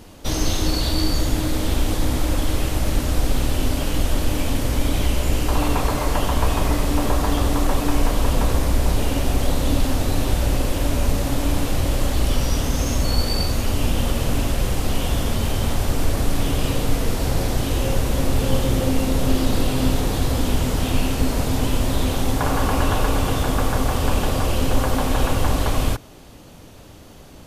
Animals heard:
Black-throated Green Warbler, Ovenbird, Red-eyed Vireo, Yellow-bellied Sapsucker